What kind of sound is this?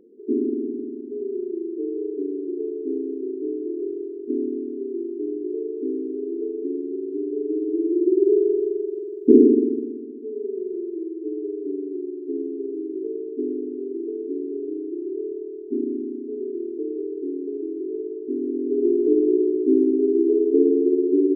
Whitney Music Box, Variation 6.
In this variation the 48 dots are arranged to trigger microtonal pitches in one octave.
Music generated using my own syd synthesis software.
whitney, wmb, microtones, jsyd, whitneymusicbox, processmusic